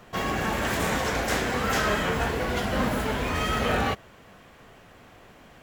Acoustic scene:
crowded indoor